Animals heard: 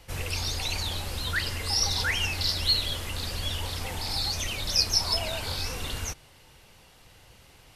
Brimstone Canary